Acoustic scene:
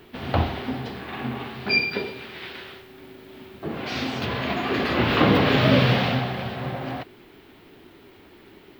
elevator